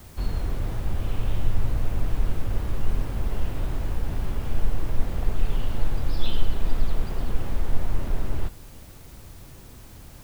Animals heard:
Blue-headed Vireo, Eastern Wood pewee, Ovenbird